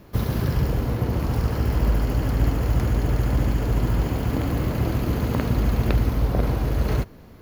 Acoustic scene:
residential area